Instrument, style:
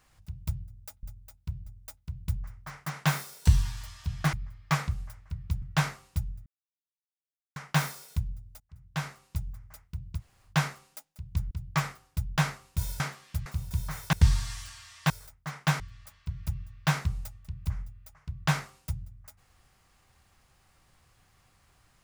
drum kit, hiphop